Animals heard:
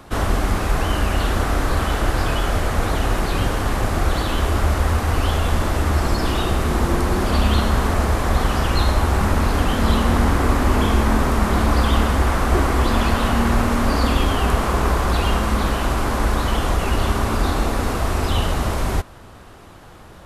Red-eyed Vireo